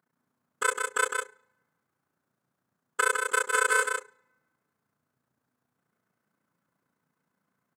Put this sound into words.
Moto Guzzi 950 cm3. Äänimerkkejä ulkona vähän kauempana, erilaisia.
Paikka/Place: Suomi / Finland / Vihti
Aika/Date: 17.11.1991